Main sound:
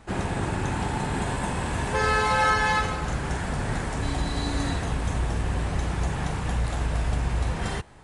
car